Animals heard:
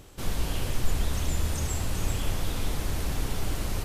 Blackburnian Warbler, Red-eyed Vireo